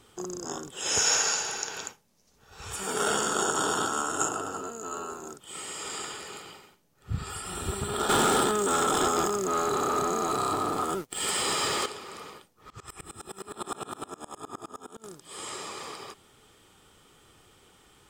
The sound of breathing with bronchitis
bronchitis, darth, breathing, vader